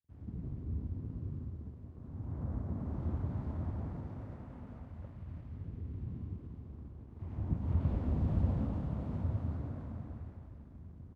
The sound of waves on a sand beach in Brittany. Recorded by me on a Tascam DR-05.